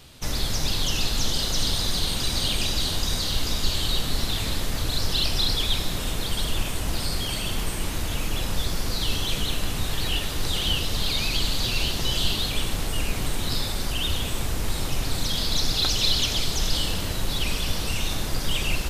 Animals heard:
Black-throated Blue Warbler, Eastern Chipmunk, Mourning Warbler, Ovenbird, Red-eyed Vireo, Scarlet Tanager